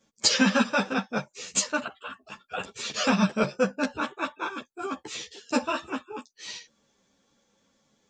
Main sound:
laughter